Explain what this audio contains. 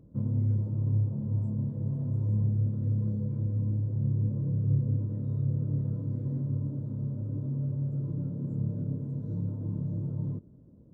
A mysterious soundscape with low, watery tones and flashes of whispering above it.